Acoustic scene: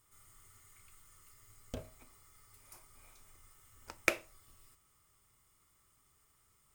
kitchen